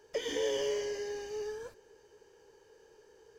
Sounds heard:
breathing, respiratory sounds